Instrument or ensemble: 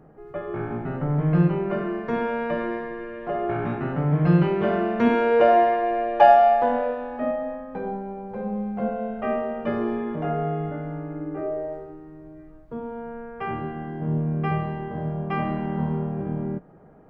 solo piano